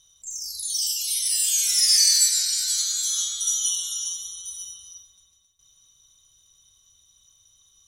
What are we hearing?
chimes 5sec gliss down
Descending glissando on LP double-row chime tree. Recorded in my closet on Yamaha AW16-G using a cheap Shure mic.